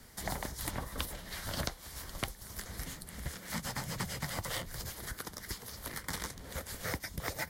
Quill and Parchment
Writing with a quill pen on some parchment... as you do. Recorded with a Zoom H1 as ever.
Parchment, Quill, Writing